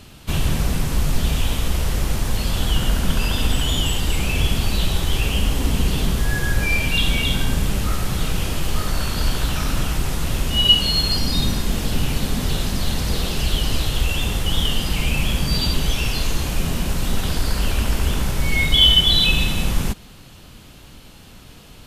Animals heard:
American Crow, Black-throated Green Warbler, Hermit Thrush, Ovenbird, Red-eyed Vireo, Scarlet Tanager